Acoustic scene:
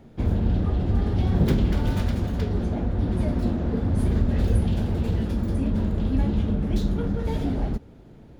bus